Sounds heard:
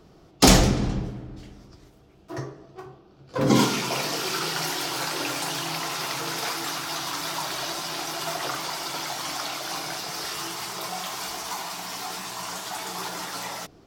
door open close, toilet flushing